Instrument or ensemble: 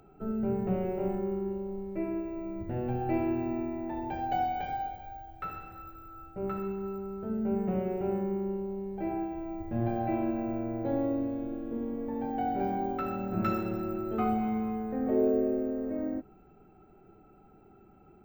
solo piano